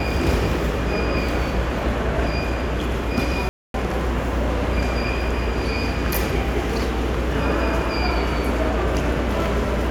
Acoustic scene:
subway station